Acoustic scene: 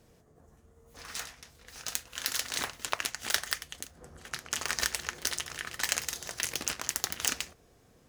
kitchen